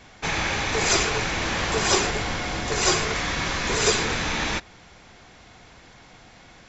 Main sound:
slide rail